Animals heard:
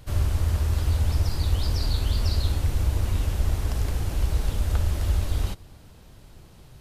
Common Yellowthroat, Ovenbird, Red-eyed Vireo